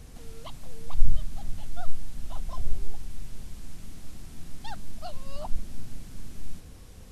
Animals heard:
Hawaiian Petrel